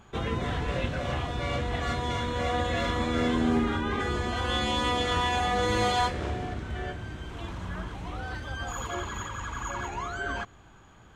over 3 minutes of loud motorcycles streaming by revving their engines plus sirens and horns during an insane motorcade of bikes and choppers that temporarily took over streets of the Westside Highway. Sirens are not police but are from bikes in the motorcade. Includes people talking and crowd noise in the background, some distant helicopter and followed up by some very relaxing chimes in the park that's adjacent the Highway. Recorded September 2022.
This recording was done with binaural mics, and will sound best on headphones.
File was edited for fade in/out, hi pass filter